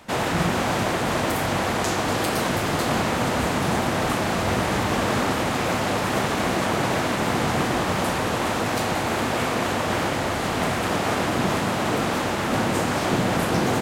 Thunderstorm in Sevilla 2018
Electric storms are not very common in Sevilla, so after a couple of days of intense activity, I recorded some thunders from my window :)
Gear: Zoom H6N built-in mics
Edit: Wavelab (just fades)